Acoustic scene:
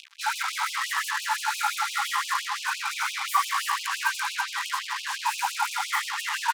crowded indoor